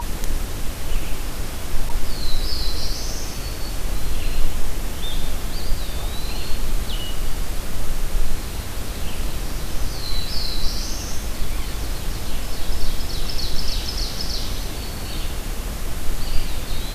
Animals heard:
Black-throated Blue Warbler, Black-throated Green Warbler, Eastern Wood pewee, Ovenbird, Red-eyed Vireo